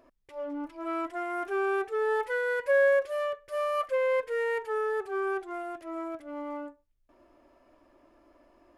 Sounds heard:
wind instrument and woodwind instrument, musical instrument, music